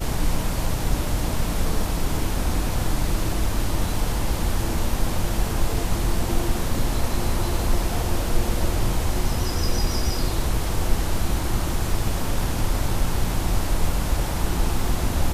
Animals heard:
Yellow-rumped Warbler